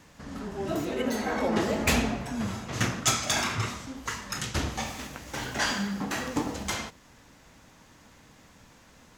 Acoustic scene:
crowded indoor